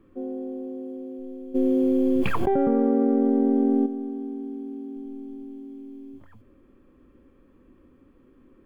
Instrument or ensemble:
electric guitar